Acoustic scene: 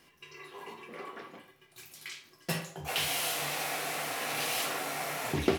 restroom